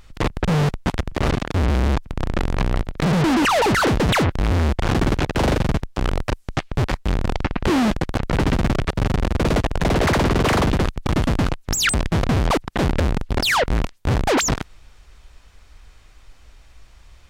MS10-wild
MS10 and MS04 random tweaking.
analog, Korg, MS04, MS10, synthesizer